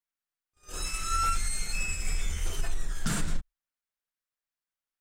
Squeaking doors
The sound of squeaky elevator doors closing
closing, Creak, door, Squeaking